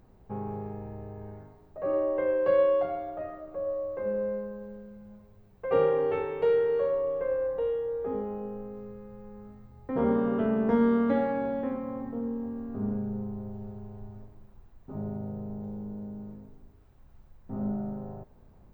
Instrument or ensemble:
solo piano